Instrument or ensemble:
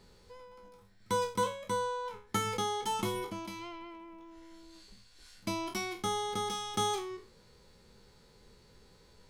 acoustic guitar